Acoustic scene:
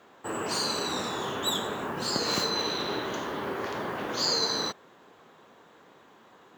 park